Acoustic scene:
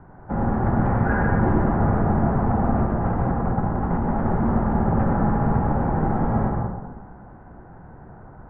subway station